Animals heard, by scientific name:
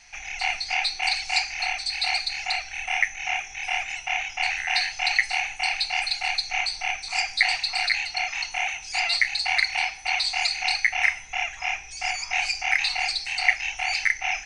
Boana raniceps, Dendropsophus minutus, Dendropsophus nanus